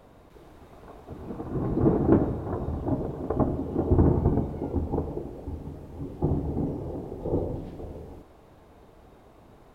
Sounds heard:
thunder, rain, water, thunderstorm